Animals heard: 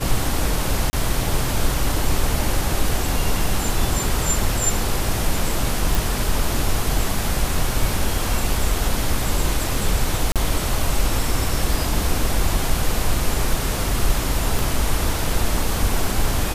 Black-throated Green Warbler, Golden-crowned Kinglet, Hermit Thrush